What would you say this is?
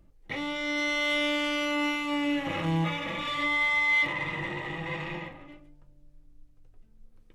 Part of the Good-sounds dataset of monophonic instrumental sounds.
instrument::cello
note::D
octave::4
midi note::50
good-sounds-id::4529
Intentionally played as an example of bad-richness